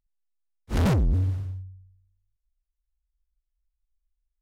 HK noiseOD6
I made this in max/mxp.
bass, distorted, drum, kick, noise, oneshot, overdriven, percussion